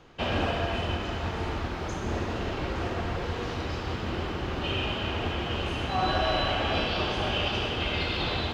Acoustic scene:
subway station